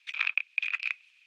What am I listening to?
wood impact 15
A series of sounds made by dropping small pieces of wood.